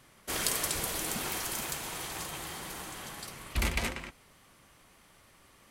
temporale-mix-prova
temporale mix prova, inside the house from different rooms, MS technique with Zoom H2n
temporale, prova, mix